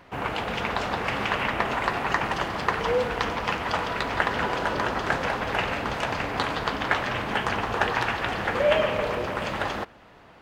Ambi - Applausses, Cheers, thanks to the French nursing staff, Grenoble - 2020.03.23
Ambiance, Applausses, Cheers, thanks to the French nursing staff, Grenoble
Ambiance, French